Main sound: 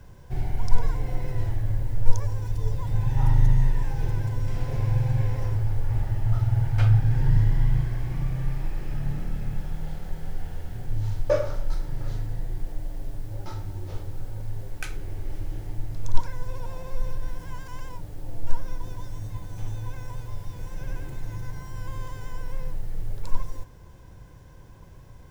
mosquito